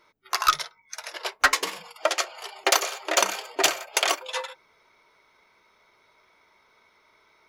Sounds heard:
coin (dropping), domestic sounds and home sounds